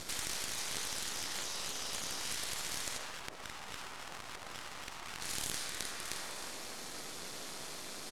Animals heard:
Ovenbird